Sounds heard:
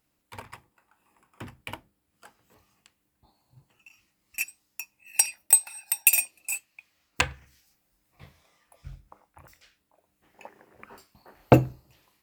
cutlery dishes, keyboard typing